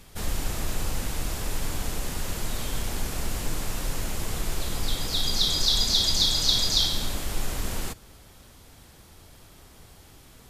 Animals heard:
Blue-headed Vireo, Ovenbird